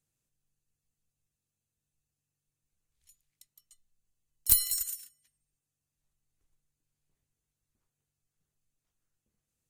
metal rods drop
metal rods being dropped
drop, rods, sticks, fall, metal